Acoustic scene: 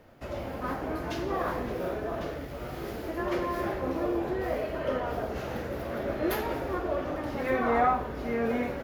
crowded indoor